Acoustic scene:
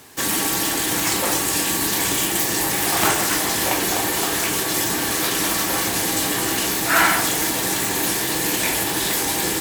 restroom